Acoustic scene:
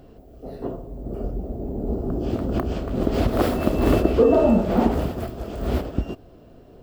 elevator